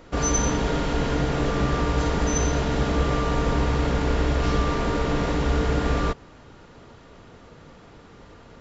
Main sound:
fan